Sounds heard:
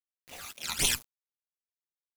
tearing